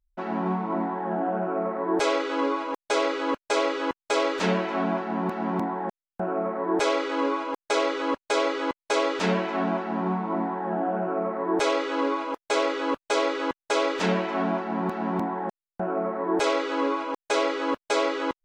Retro Synth Loop
A loop I recorded and edited with Logic Pro X. Sounds like it could be the start of a rap, but I don't write rap, so here you go.
BPM- 100. Chords- F#m, C#m.
80s, Chopped, Chops, Chord, Eighties, Lead, Logic, Loop, Rap, Synth, Vintage